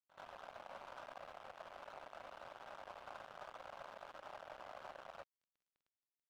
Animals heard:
Veery